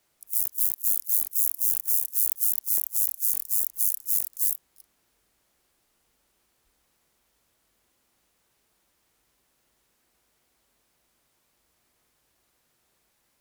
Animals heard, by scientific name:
Omocestus petraeus